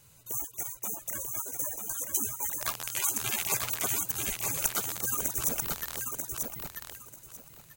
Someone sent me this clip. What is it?
vtech circuit bend040
Produce by overdriving, short circuiting, bending and just messing up a v-tech speak and spell typed unit. Very fun easy to mangle with some really interesting results.
speak-and-spell, digital, noise, circuit-bending, micro, broken-toy, music